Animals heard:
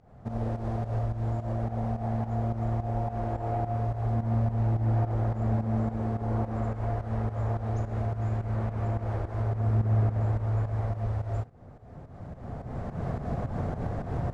Black-capped Chickadee